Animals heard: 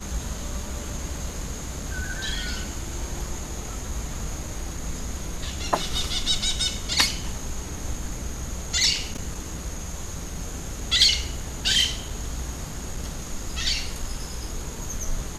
Crimson-fronted Parakeet, Long-tailed Manakin